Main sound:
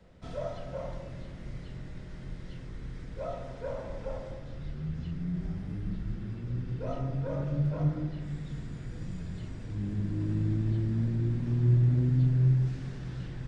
dog bark